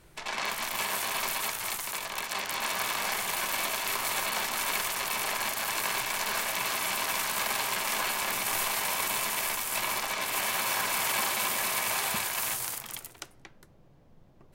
Grist Mill - Corn Down Hatch
hatch, flour, mill, grist, corn, fall, farm, industrial